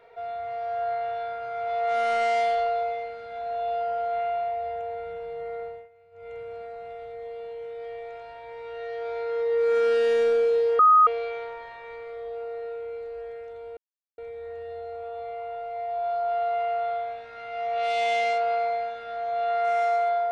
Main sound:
siren